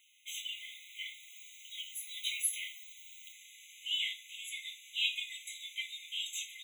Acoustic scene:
subway